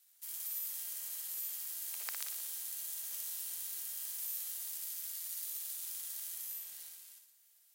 Phone transducer suction cup thing on various places on the laptop while running, opening windows, closing windows, etc.
buzz, electricity, electro, hum, magnetic, transducer